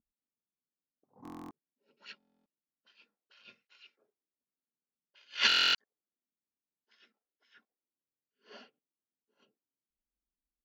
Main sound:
sniff